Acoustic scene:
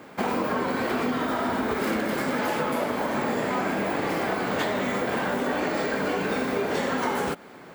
cafe